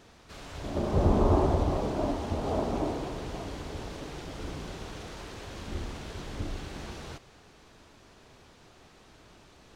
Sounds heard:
thunder, rain, water, thunderstorm